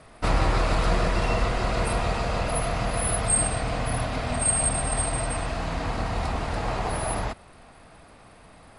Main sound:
truck